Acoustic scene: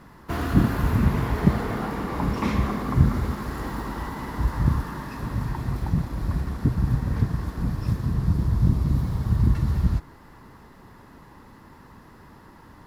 residential area